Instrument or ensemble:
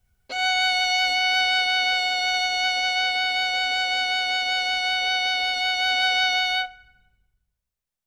violin